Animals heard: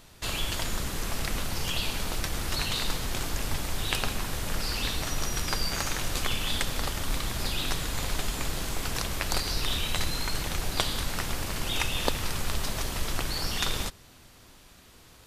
Black-throated Green Warbler, Eastern Wood pewee, Red-eyed Vireo